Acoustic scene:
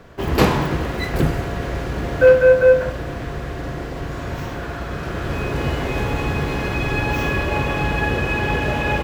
subway